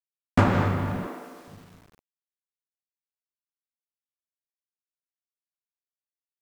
Davul(Greek ethnic instrument) Beat Recorded in Delta Studios. Double Beat.
Effect used: Small prison hall Space Designer